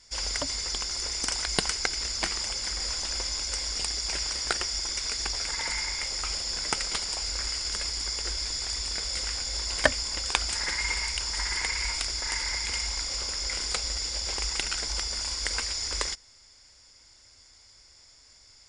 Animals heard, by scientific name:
Boana albopunctata